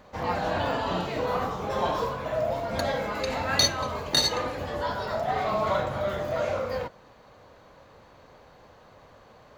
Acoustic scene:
crowded indoor